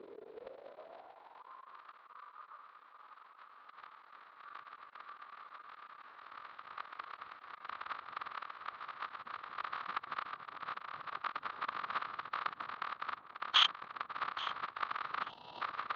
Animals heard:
Canada Goose